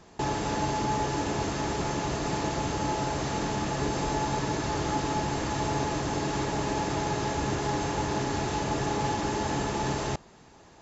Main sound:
fan